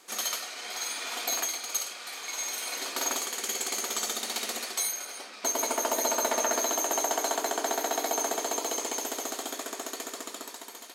Jack Hammer3
a Jackhammer at work outside my home. pt. 3